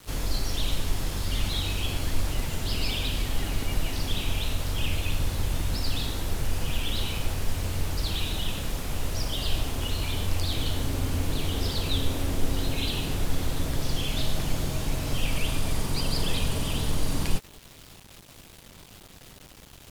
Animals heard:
Red Squirrel, Red-eyed Vireo